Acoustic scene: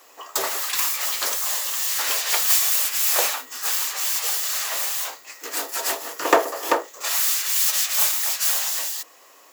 kitchen